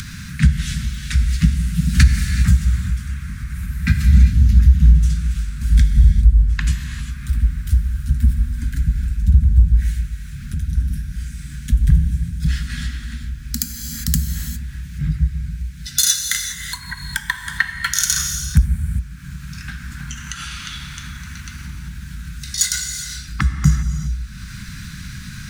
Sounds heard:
cutlery dishes, footsteps, keyboard typing